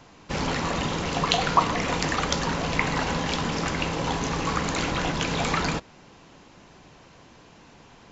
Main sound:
pump